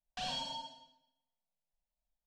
New Skill 01
New skill!
This sound can for example be used in animes, games - you name it!
If you enjoyed the sound, please STAR, COMMENT, SPREAD THE WORD!🗣 It really helps!